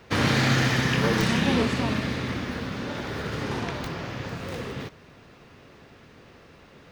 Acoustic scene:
residential area